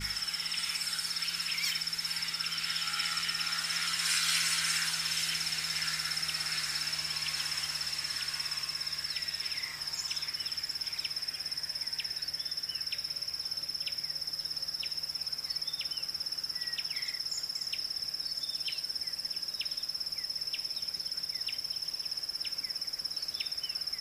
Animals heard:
African Bare-eyed Thrush, Gray Wren-Warbler